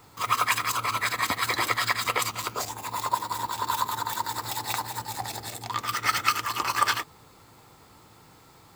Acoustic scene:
restroom